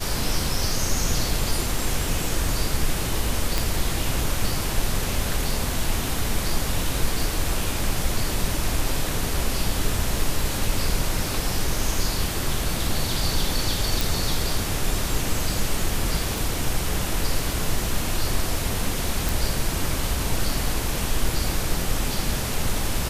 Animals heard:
Blackburnian Warbler, Least Flycatcher, Northern Parula, Ovenbird